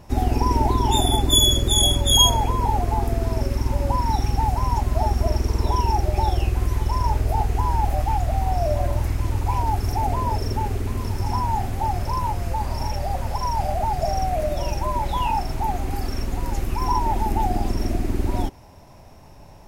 desert aviary02
Recorded at the Arizona Sonora Desert Museum. This is at the opposite end of the Desert Aviary and there is no stream in this recording. This could be used as a typical desert morning atmosphere. Birds in this recording: White-winged Dove, Mourning Dove, Inca Dove, Great-tailed Grackle, Northern Cardinal, Gambel's Quail and Gila Woodpecker.
field-recording, arizona, dove, aviary, cardinal, birds, desert, zoo, morning